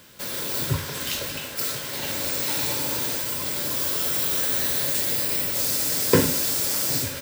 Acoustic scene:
restroom